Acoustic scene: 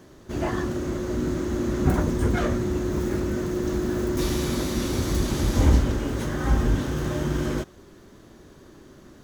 subway